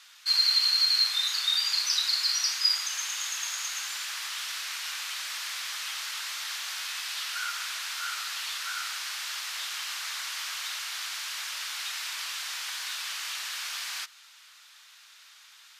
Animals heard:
American Crow, Winter Wren